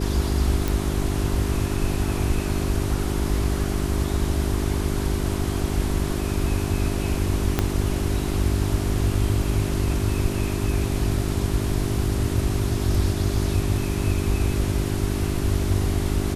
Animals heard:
Tufted Titmouse